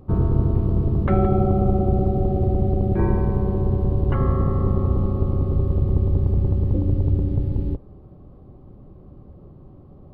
Technically, there is not anything new, just recorded the sound of a small chama, then elongated the record in a WavePad concept. By weaveing some three tracks on same timeline I got a rather enjoying product, which can be useful for the pressed romulans. The clip was sent by Intergalactic Health'nCare cente
meditation, multiclips, relaxation, romulans, three-minutes